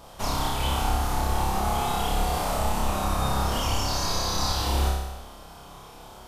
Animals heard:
Black-capped Chickadee, Chestnut-sided Warbler, Eastern Wood pewee, Red-eyed Vireo